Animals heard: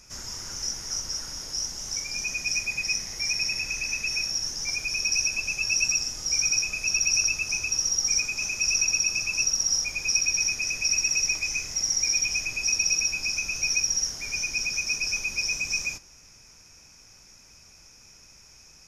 Great Antshrike, Screaming Piha, Thrush-like Wren